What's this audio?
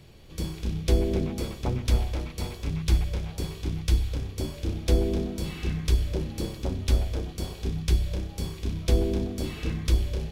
wait for machine
In Am, 120 bpm. Created with Studio One.
Loop for game, film and other. I hope it'll be useful)